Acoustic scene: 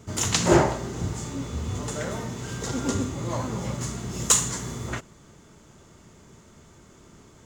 cafe